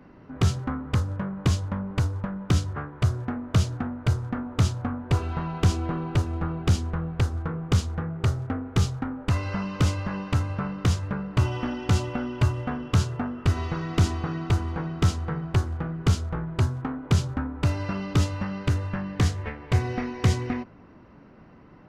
Invisible world - Base track (electro pop).
Synth:Ableton live,Massive,Kontakt.
pop, original, backtrack, music, track, kick, electronic, club, synth, sound, techno, trance, electro, dance, ambient, loop, hat, Base